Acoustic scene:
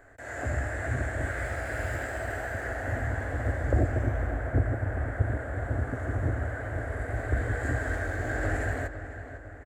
street